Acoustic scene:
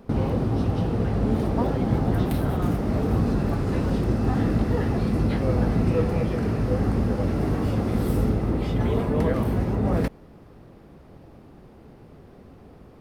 subway